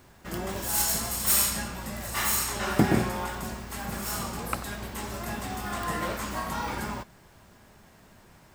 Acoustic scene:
restaurant